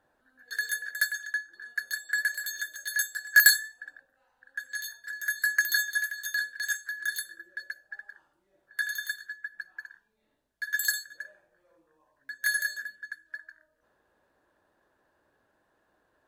Cow Goat Bell Vaca Carneiro Sino Polaco Bells